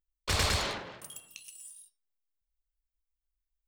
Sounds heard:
gunshot and gunfire, explosion